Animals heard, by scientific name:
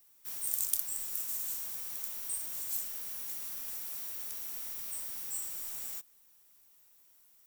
Nemobius sylvestris